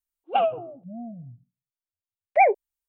I just squeezed a rubber bath toy mermaid and lowered the speed. the last voop the duplicated whoosh sound after the first voop but amplified and higher pitch. so yeah. It kind of sounds like a laser being shot or something
boop, laser-gun